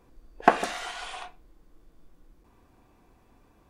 glass slide 04
sliding a glass across a table
glass, table